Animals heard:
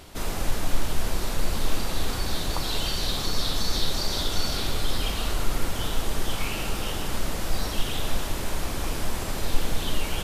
Ovenbird, Red-eyed Vireo, Scarlet Tanager